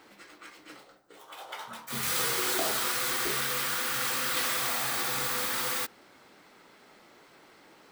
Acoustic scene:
restroom